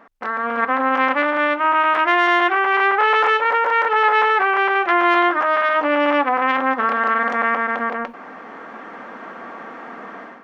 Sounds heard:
trumpet, brass instrument, musical instrument, music